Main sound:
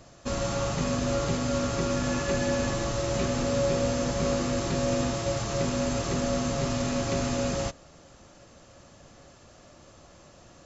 slide rail